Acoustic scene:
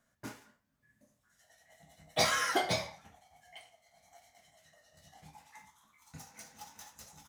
restroom